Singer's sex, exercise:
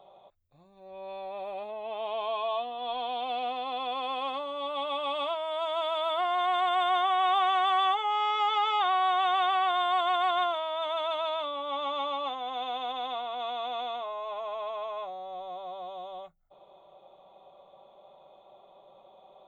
male, scales